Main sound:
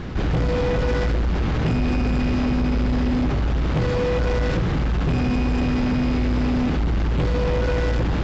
slide rail